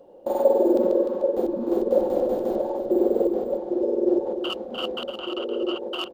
betaeight
throaty purring with fragments of static under a slow wah wha effect